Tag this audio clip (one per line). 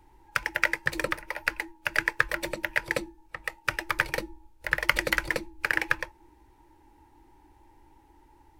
mechanical
type
keystroke